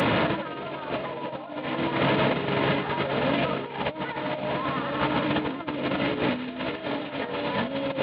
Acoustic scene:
cafe